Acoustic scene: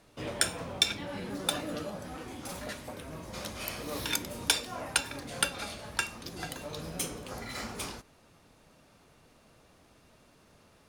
crowded indoor